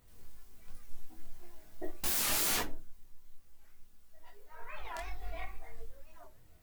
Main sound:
cough